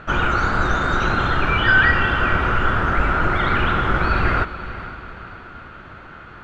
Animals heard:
Black-and-white Warbler, Blackburnian Warbler, Eastern Wood pewee, Red-eyed Vireo, Rose-breasted Grosbeak, Veery, Wood Thrush